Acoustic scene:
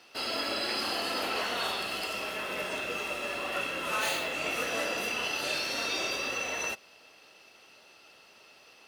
subway station